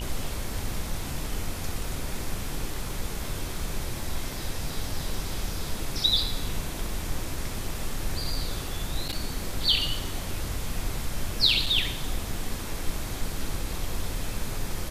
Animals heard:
Blue-headed Vireo, Eastern Wood pewee, Ovenbird